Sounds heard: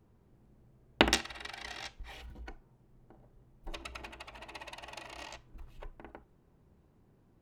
coin (dropping), domestic sounds and home sounds